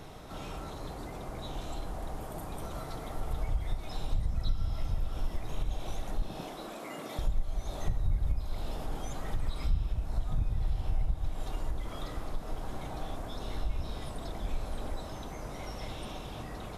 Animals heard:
Red-winged Blackbird, unidentified bird